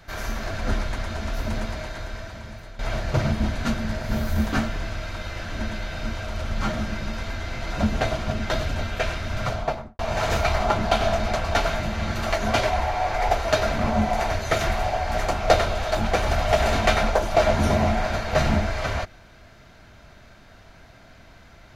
Railway wagon WC (toilet) interior